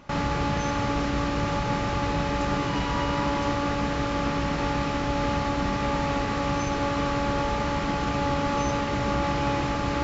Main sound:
fan